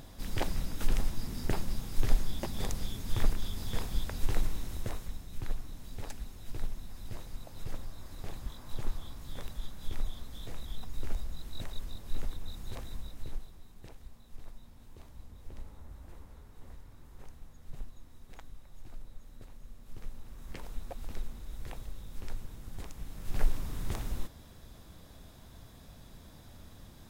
walking on the fall street
night, fall, cricket, insects, footstep, walk, footsteps, Japanese, field-recording, Japan, walking, steps